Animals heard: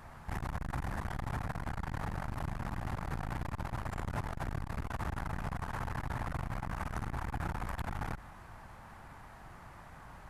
unidentified bird